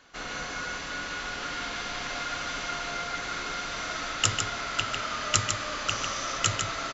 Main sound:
valve